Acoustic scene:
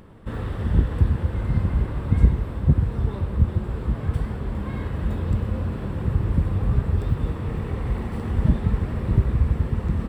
residential area